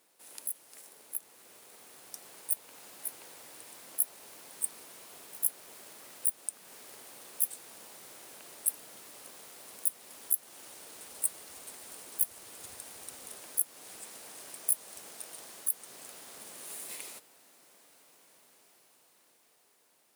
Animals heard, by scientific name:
Pholidoptera griseoaptera